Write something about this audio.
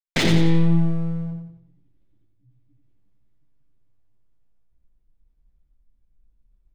Dist Chr EMj up pm
A (5th) string 7th fret, D (4th) string 6th fret, G (3rd) string, 4th fret. Up strum. Palm muted.
rhythm-guitar, distorted, distortion, distorted-guitar, guitar, rhythm, guitar-chords, chords